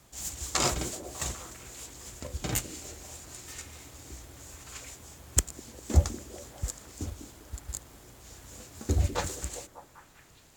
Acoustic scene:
kitchen